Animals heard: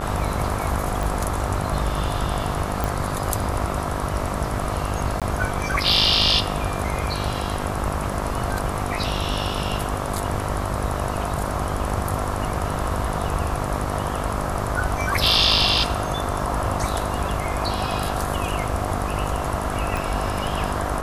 American Robin, Red-winged Blackbird